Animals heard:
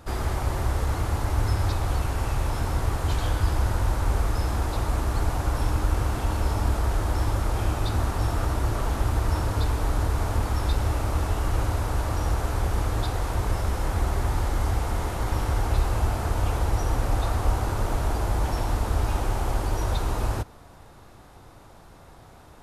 Hairy Woodpecker, Red-winged Blackbird